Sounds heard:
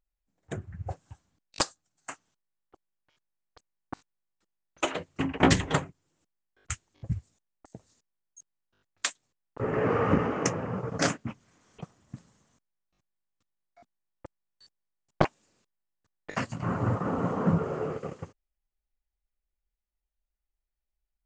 door open close, light switch, wardrobe drawer open close